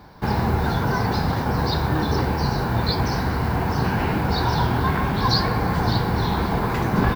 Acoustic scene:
residential area